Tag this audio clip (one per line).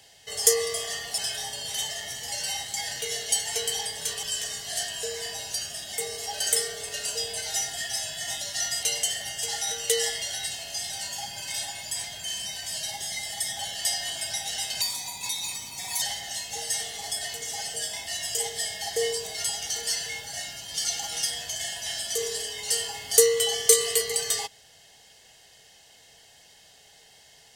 Cattle
Domestic-Animals
Eurooppa
Europe
Field-Rrecording
Finnish-Broadcasting-Company
Karja
Karjankellot
Soundfx
Tehosteet
Yle
Yleisradio